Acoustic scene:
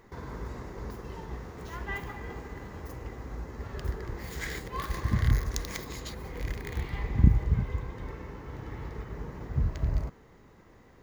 residential area